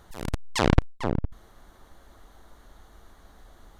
Randomly generated 8-Bit sound.
8-bit, arcade, chip, chiptune, lo-fi, retro, video-game